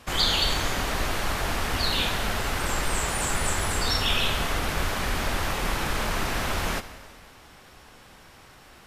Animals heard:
Black-and-white Warbler, Blackburnian Warbler, Red-eyed Vireo